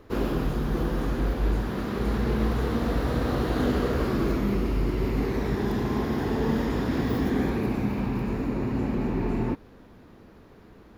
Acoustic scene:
residential area